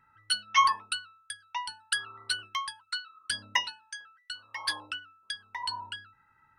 kaivo bleepseek high
high-pitched blippy synth sequence pitched melodic
sequence, loop, seq, blippy, synthline